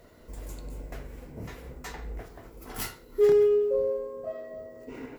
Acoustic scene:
elevator